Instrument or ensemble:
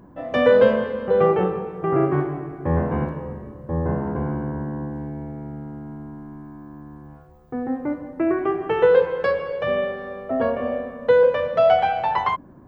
solo piano